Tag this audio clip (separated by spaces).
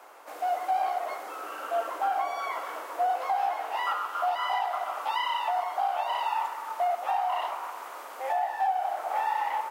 ambiance ambience ambient atmosphere bird bird-lake birds bird-sea birdsong crane crane-dance cranes field-recording flying general-noise nature Sounds soundscape spring wings